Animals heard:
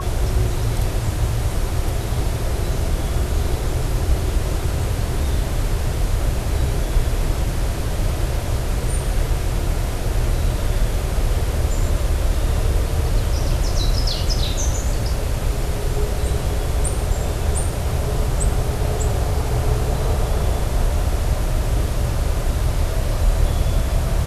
Black-capped Chickadee, Ovenbird